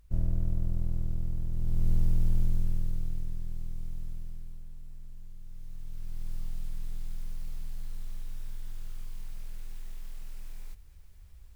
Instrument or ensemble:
fm piano